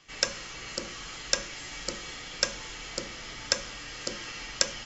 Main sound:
valve